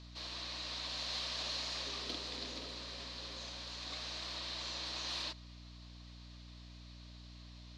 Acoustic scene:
bus